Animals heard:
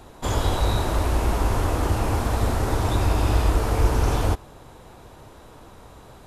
Red-winged Blackbird